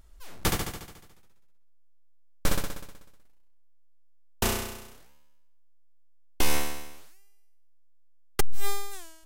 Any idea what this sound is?
Retro Synthetic Lo-Fi Percussive Sounds
Synthetic, pong-like percussive sounds ideal for retro video games and lo-fi 8bit aesthetics.
Created and recorded with Super Collider programming platform.
8bit, collider, game, lo-fi, percussive, pong, retro, super, synthesizer, synthetic, video